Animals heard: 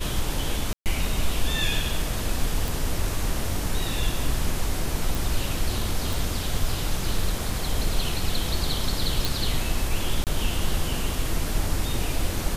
Blue Jay, Ovenbird, Scarlet Tanager